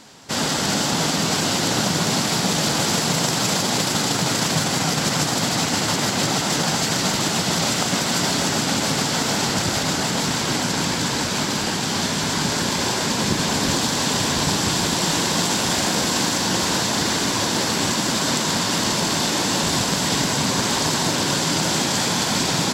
The sound of Copper Creek Falls at Disney's Wilderness Lodge
waterfall, water, nature, ambience, flow